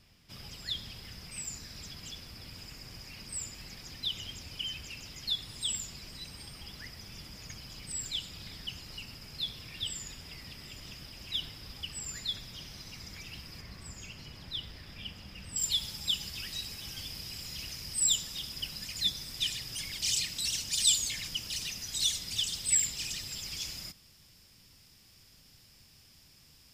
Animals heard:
Southern Black-Flycatcher, White-browed Sparrow-Weaver